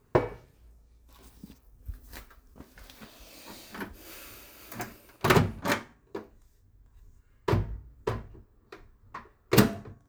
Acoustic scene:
kitchen